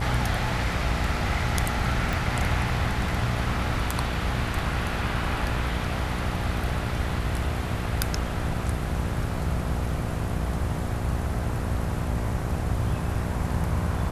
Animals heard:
Song Sparrow